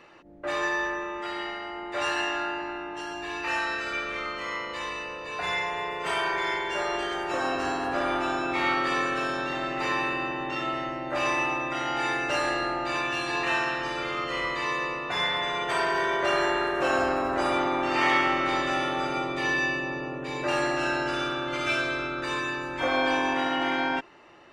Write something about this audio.
Carillon Gorinchem The Netherlands